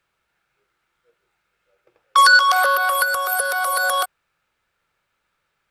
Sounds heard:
phone ringing